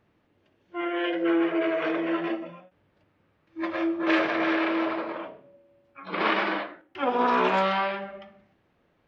Cadeira arrastando
uma cadeira sendo arrastada.
Cadeira, Moveis, Arrastar